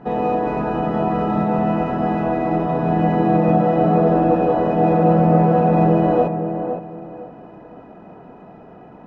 Layered bell tones generated in CoolEdit. Reverb, echo and noise reduction added.
airy, ambience, atmospheric, background, bell, bell-tone, cinematic, layered, mellow, pad, processed, soundscape, spacey, synth